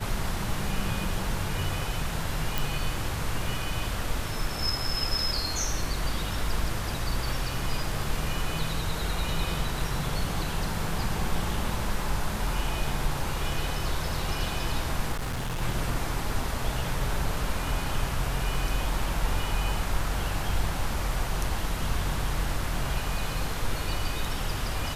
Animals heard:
Black-throated Green Warbler, Ovenbird, Red-breasted Nuthatch, Winter Wren